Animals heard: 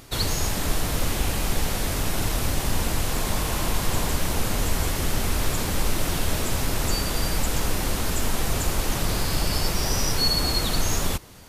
Black-throated Green Warbler, Hairy Woodpecker